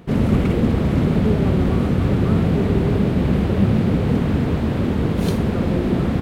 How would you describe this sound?
Sounds of walk beach of Gandía in an afternoon of a day of November with calm weather. You can hear people walking, doing sport, talking... with a ambient sound of sea.